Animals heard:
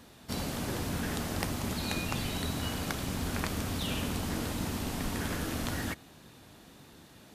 Blue-headed Vireo, Hermit Thrush, Swainson's Thrush